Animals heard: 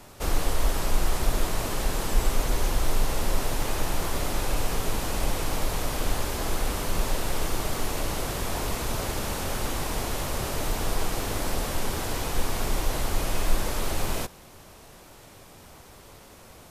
Golden-crowned Kinglet, Red-breasted Nuthatch